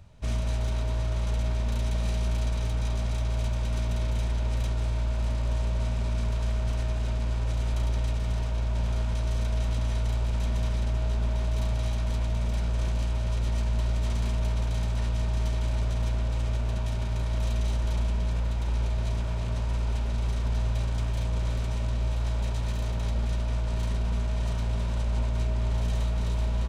The old, ragged ventilation-unit of a Beach House on Bimini Island
Recorded with a Sony PCM-M10